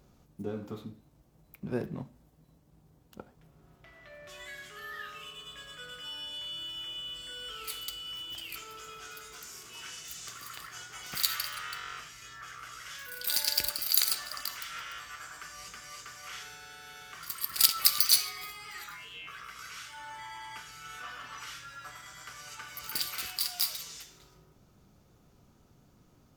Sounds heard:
keychain, phone ringing